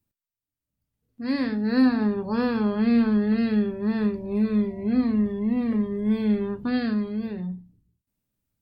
cute munching
may be useful for some character enjoying his meal